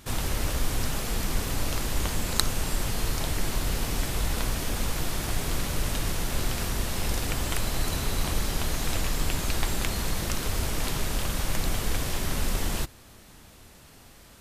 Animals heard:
Black-and-white Warbler, Winter Wren